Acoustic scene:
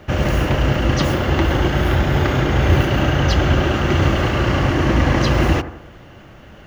street